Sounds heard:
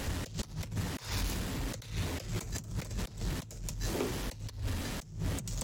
keyboard typing